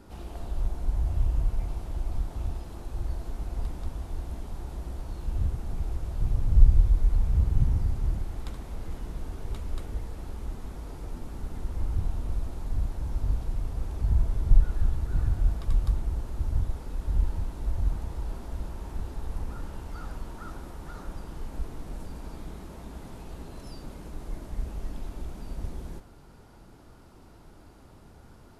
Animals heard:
American Crow, Red-winged Blackbird, unidentified bird